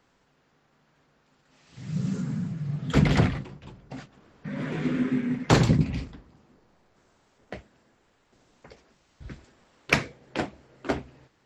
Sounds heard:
footsteps, wardrobe drawer open close